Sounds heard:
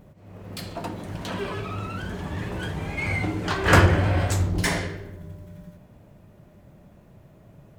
sliding door, door, domestic sounds and home sounds